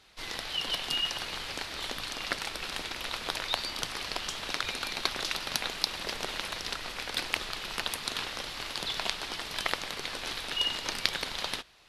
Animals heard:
Iiwi